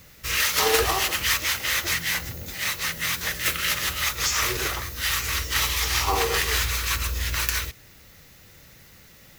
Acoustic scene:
kitchen